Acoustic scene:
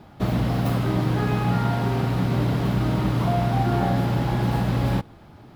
crowded indoor